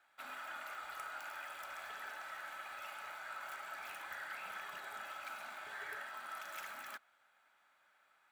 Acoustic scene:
restroom